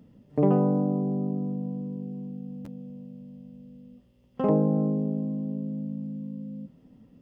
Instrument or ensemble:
electric guitar